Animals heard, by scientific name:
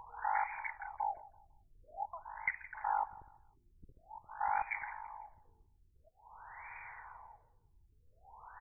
Dendropsophus minutus, Elachistocleis matogrosso, Leptodactylus podicipinus, Physalaemus albonotatus, Physalaemus nattereri, Pithecopus azureus, Scinax fuscovarius